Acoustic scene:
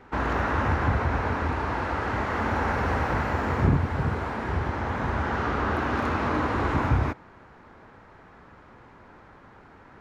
street